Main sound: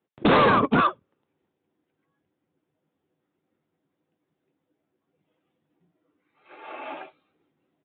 cough